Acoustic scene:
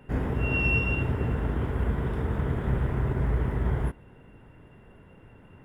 street